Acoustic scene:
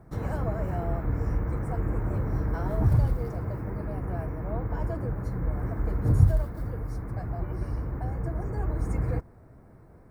car